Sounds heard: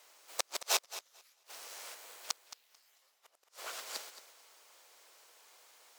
zipper (clothing), domestic sounds and home sounds